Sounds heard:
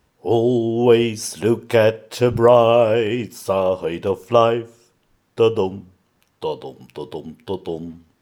male singing, singing, human voice